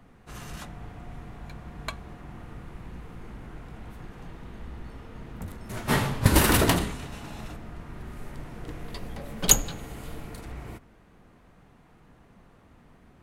0322 Can machine
Can machine, coins, and open the can. People in the background.
20120620